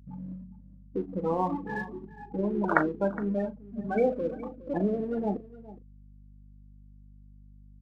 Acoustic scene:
cafe